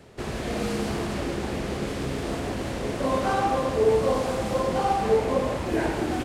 Medellin Metro Busy Frequent Walla FormatA
Ambience and walla from a Medellin's metro station with frequent trains passing by Ambisonics Format A. Recorded with Zoom H3-VR.